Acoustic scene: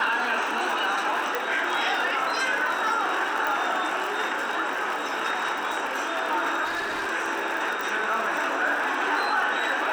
subway station